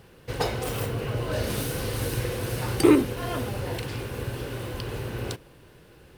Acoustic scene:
restaurant